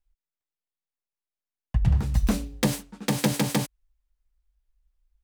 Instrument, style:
drum kit, funk